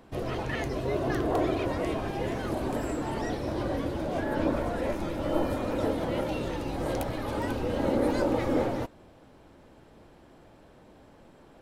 Lot's of people near the Tbilisi sea.
field-recording, sea, tbilisi